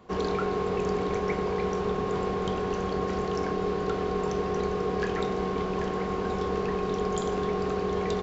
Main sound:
pump